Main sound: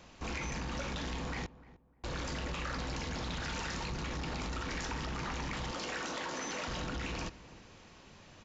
pump